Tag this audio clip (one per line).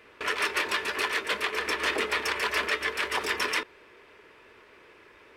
hand-mower
handmower
lawn
mower